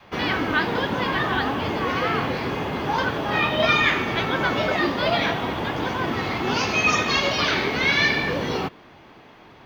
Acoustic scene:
residential area